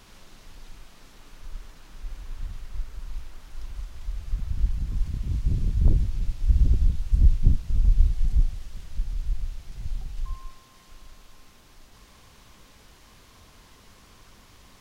A windy night
wind, beam, ambience, atmosphere, wind-chimes, windy-night